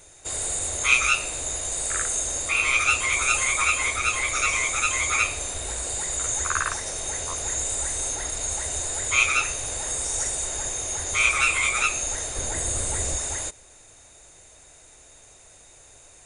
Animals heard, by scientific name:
Boana albomarginata, Leptodactylus notoaktites, Phyllomedusa distincta